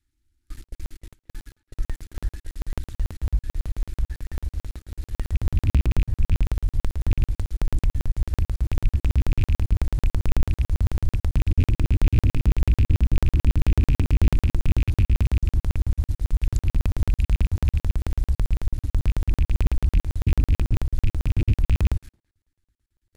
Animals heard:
Canada Goose